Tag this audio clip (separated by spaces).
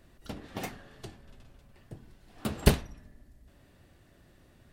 Metal field Kitchen recording